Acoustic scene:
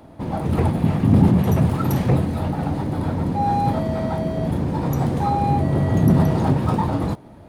bus